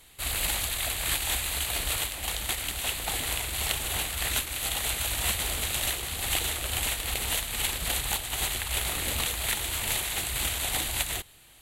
Lancaster Gate - Aggressive water fountain
ambiance, ambience, ambient, atmosphere, background-sound, city, field-recording, general-noise, london, soundscape